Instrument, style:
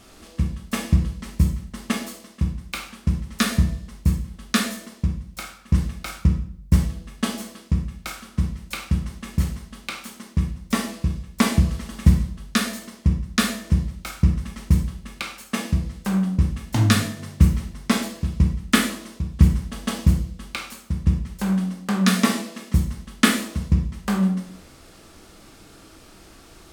drum kit, rock